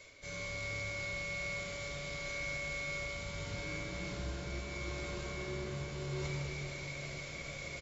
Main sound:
pump